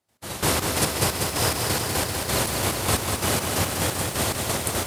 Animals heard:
Orange-crowned Warbler